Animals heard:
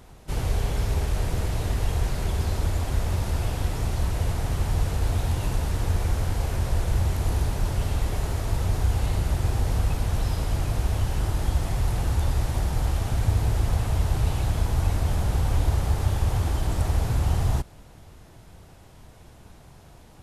Red-eyed Vireo